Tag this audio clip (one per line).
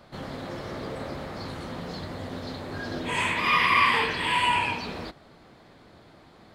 Cock-a-doodle-doo
Mexico
ambiance
cockerel
field-recording
rooster